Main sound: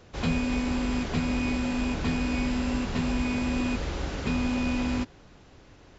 slide rail